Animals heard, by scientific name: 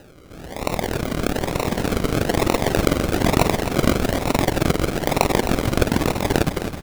Conocephalus fuscus